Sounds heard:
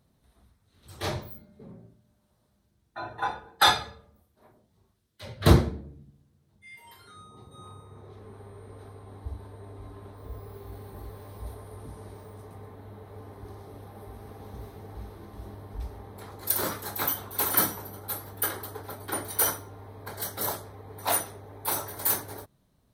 cutlery dishes, footsteps, microwave, phone ringing